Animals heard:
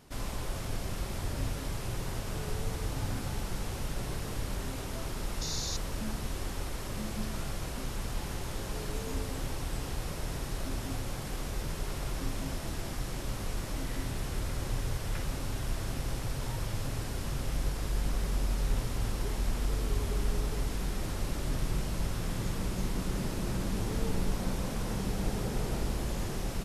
White-tipped Dove